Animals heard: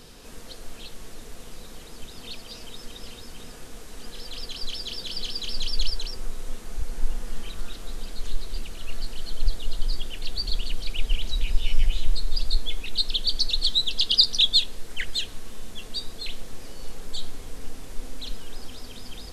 Hawaii Amakihi, House Finch